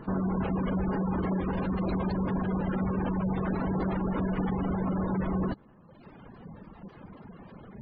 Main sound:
pump